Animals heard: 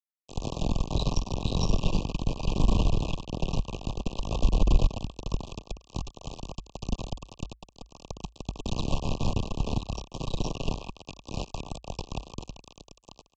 Black-capped Chickadee, Song Sparrow